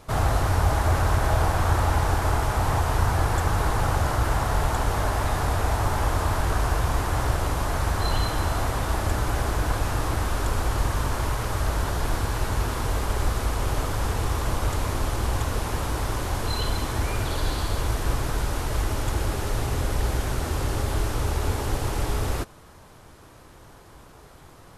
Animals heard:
Eastern Towhee